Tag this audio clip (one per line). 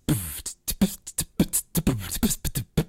Beatbox
kick
snare